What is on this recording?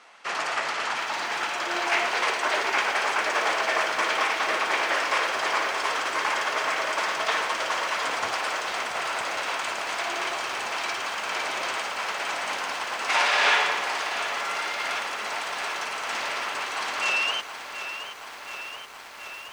Recordings from "Prater" in vienna.
leisure-park, field-recording, vienna, prater, people